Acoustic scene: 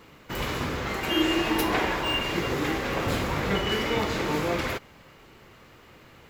subway station